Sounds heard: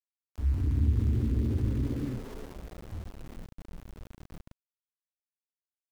breathing, respiratory sounds